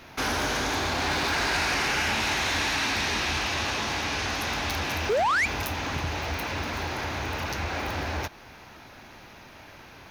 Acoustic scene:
street